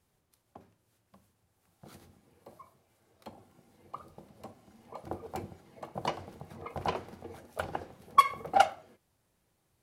Ascending to the second floor in my grandmother's barn. Assortment of thumps and squeaks, including a horribly loud, squeaky pulley and a pedal-operated flywheel thing, and some good footsteps going up and down a wooden staircase.